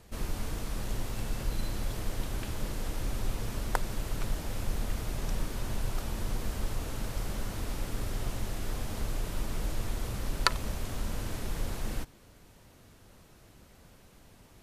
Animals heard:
Hermit Thrush